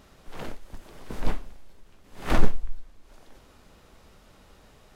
Content warning
Starts with sound of tossing and rolling in bed. Later adds moaning and screaming of a young woman. Recorded for my horror podcast. Mic - Rode NT1-A
bed, blanket, female, human, ill, moans, pain, rolling, scream, sheets, sick, tossing, voice, woman